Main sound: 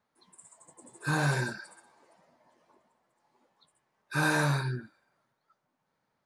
sigh